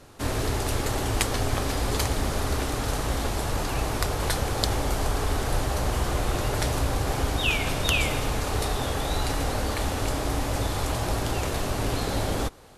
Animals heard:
Eastern Wood-Pewee, Tufted Titmouse